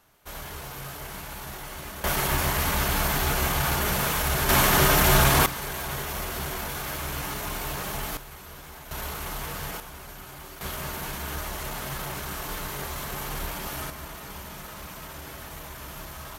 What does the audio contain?
Foley, Street, Ventilation, Hum 02
Ambience, Background, Foley, Hum, Recording, Street, Vent